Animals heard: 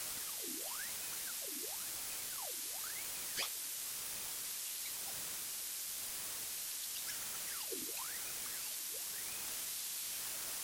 Gray-crowned Rosy-Finch, Rock Wren, unidentified bird